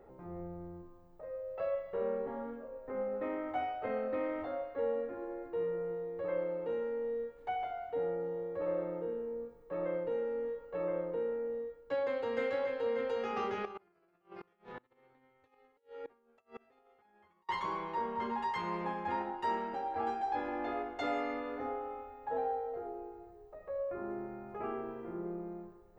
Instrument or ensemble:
solo piano